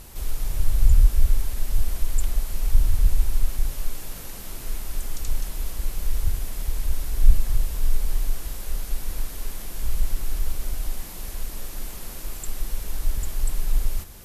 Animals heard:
Dark-eyed Junco